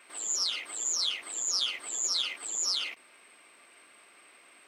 An alarm-like sound I made using a Starling call, just looping and changing pitch/tempo (see a nearby sample for the original sound). You know that Hitchcocks's movie don't you?, birds are sinister creepy creatures!